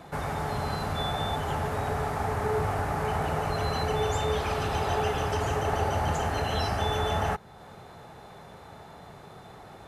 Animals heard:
Black-capped Chickadee, Northern Flicker